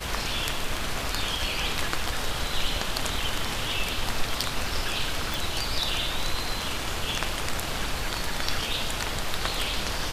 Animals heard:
Eastern Wood pewee, Red-eyed Vireo